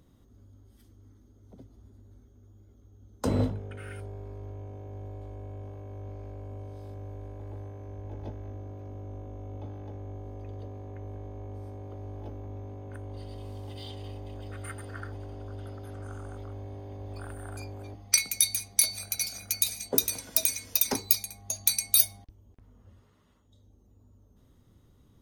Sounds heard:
coffee machine, cutlery dishes